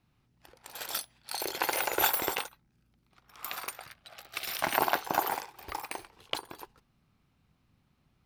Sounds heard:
tools